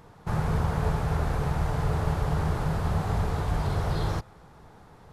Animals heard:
Ovenbird